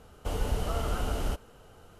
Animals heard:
Canada Goose